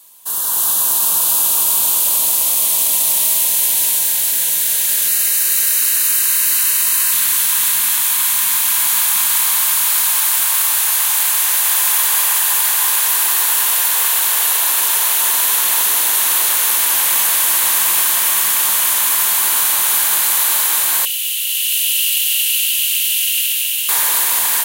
Endless Shower Delta w
sound-art, electronic